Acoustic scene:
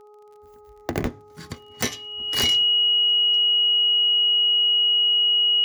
kitchen